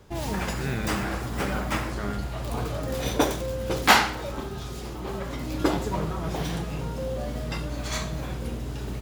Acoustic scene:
restaurant